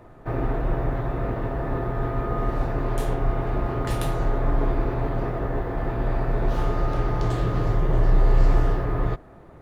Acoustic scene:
elevator